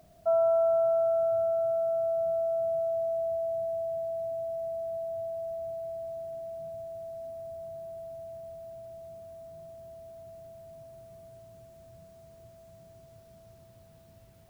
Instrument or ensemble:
tubular bells